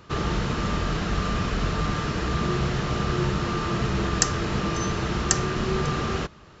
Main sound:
valve